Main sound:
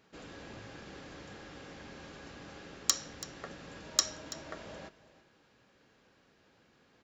valve